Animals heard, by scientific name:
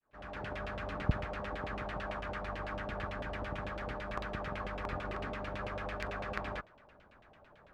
Poecilimon mytilenensis